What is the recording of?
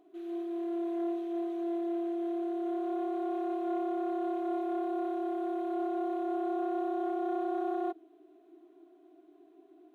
One of several multiphonic sounds from the alto sax of Howie Smith.